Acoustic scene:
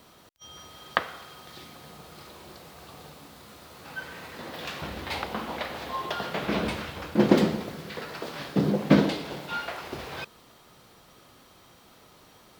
elevator